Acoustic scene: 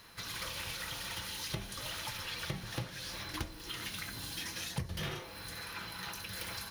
kitchen